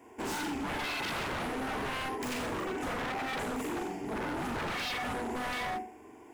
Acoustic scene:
cafe